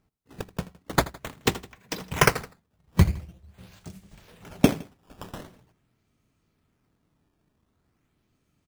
Opening Antique Trunk - Latches and Opening
An attempt to fill a request for the sound of rummaging through a wooden chest (trunk) filled with wooden toys...this features the opening of the trunk and various latch/locks being used for opening/closing.
Gear: Zoom H6, XYH-6 X/Y capsule (120 degree stereo image), Rycote Windjammer, mounted on a tripod, late 1800s wooden trunk.